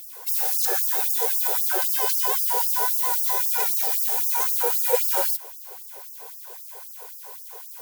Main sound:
mosquito